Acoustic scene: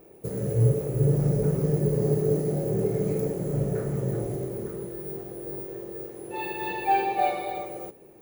elevator